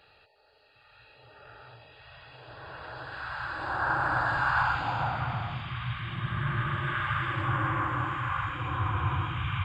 Ghostly screams and voices passing by.
creepy, scary, unearthly, voices